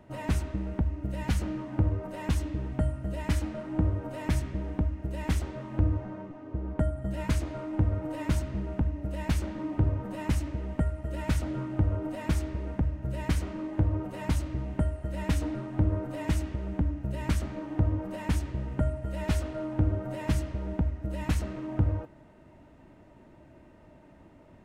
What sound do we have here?
Electronic dance loop 02.
Synths:Ableton live ,Reason,Silenth1.